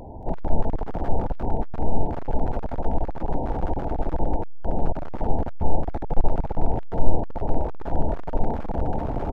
space wind(long)
Starting with a small amplitude sine wave of less than 1 db and 240 hertz. Wave was stretched by increasing tempo while
making specific changes in equalization(bands). The
wind sound was created using the GVerb plug-in before the
wave train was stretched.
wind, spaceship, white-noise, drone, ambient